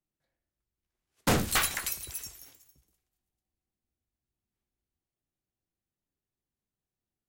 neon tube smash explode shatter glass debris
debris, neon, smash, tube